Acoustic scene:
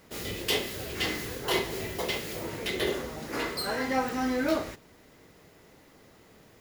restaurant